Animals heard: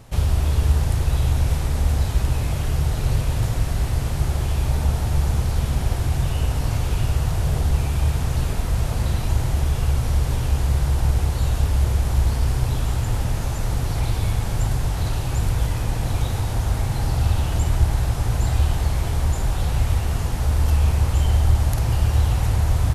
Black-capped Chickadee, Red-eyed Vireo